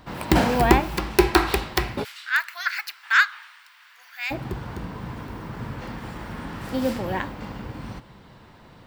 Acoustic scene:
cafe